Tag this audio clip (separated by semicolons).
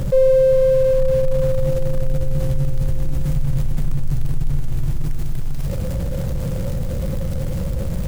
celeste; samples